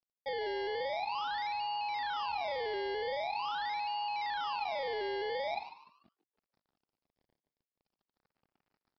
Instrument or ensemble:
renaissance organ